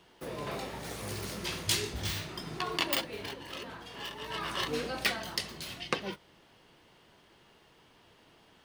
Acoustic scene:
restaurant